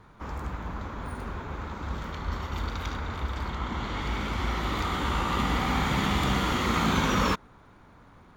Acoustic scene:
residential area